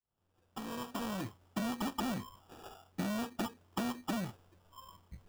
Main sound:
throat clearing